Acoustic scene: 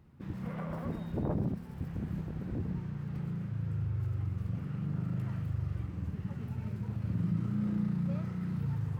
street